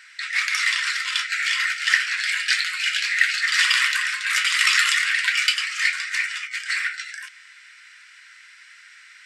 A rubber nut shaker "roll" recorded for about 7 secnods on a fairly cheap mic, noise removed, and amplified to max volume without distortion.
jingle, long, nut, roll, rubber, rubber-nut-shaker, shaker, wood